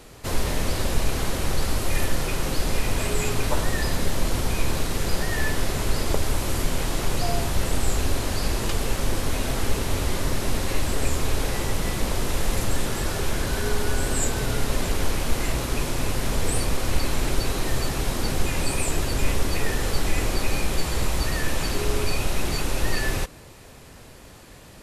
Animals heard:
White-tipped Dove